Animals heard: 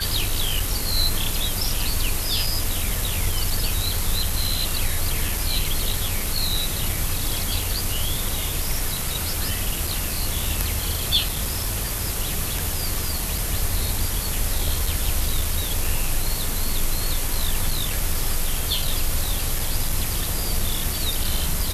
Eurasian Skylark, Hawaii Amakihi